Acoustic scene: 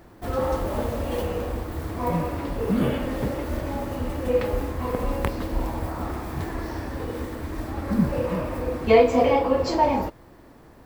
subway station